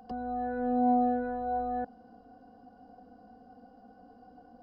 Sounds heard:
organ, keyboard (musical), musical instrument, music